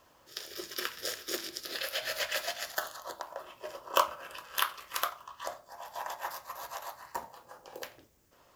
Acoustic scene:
restroom